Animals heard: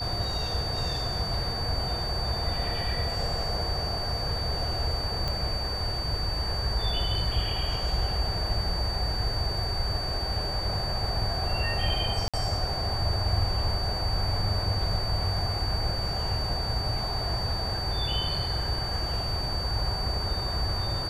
Blue Jay, Song Sparrow, Wood Thrush